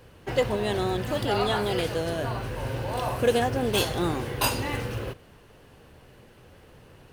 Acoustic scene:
restaurant